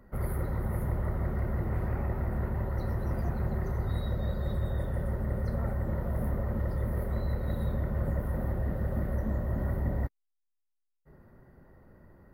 Truck sound motor
car, motor, truck, vehicle